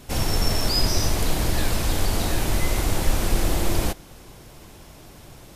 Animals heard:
Black-throated Green Warbler, Blue Jay, Ovenbird